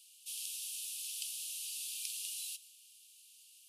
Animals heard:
Hermit Thrush